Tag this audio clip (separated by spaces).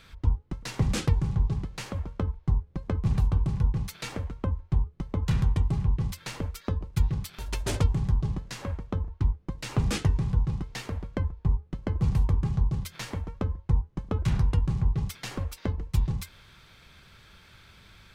beat drum electro loop